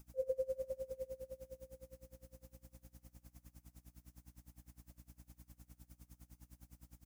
I sampled a Kalimba with two RHØDE NT5 into an EDIROL UA-25. Actually Stereo, because i couldn't decide wich Mic I should use...
african, c, kalimba, nature, note, pitch, short, sound, unprocessed